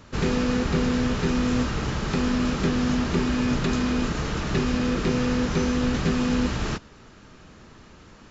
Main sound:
slide rail